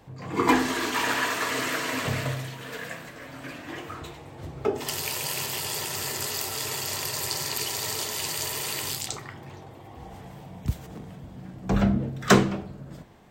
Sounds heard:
door open close, running water, toilet flushing